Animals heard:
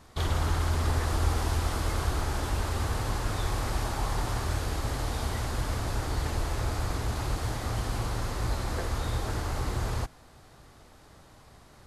Belted Kingfisher, Gray Catbird